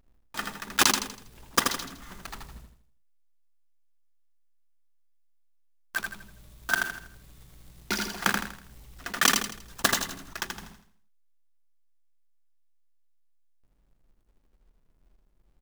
Cassette Noise When Got In
It's a sound of a casette when is getting in of a player.
Cassette, Effects, Fi, Filmaking, Lo, LOFI, Music, Old, Vintage